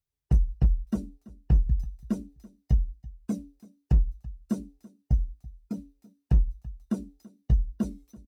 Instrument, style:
drum kit, rock